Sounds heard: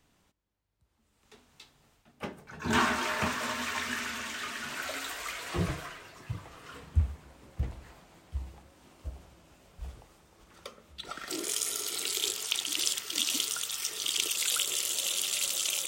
footsteps, running water, toilet flushing